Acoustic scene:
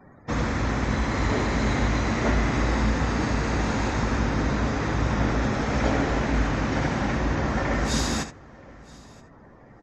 residential area